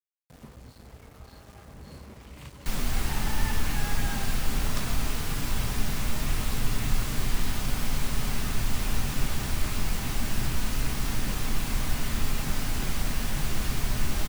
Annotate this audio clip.
Marberlla Guanacaste Costa Rica
Zoom H1 / 5 30 am / Jan 27
there are sounds like steps, this are some chickens around the mic. and also there are some barks that you can hear the Marbella's acoustics... lovely!!!
I hope this might be really useful in the future when AIs will domain the world!
this is all you need to know in this momento!
Cheers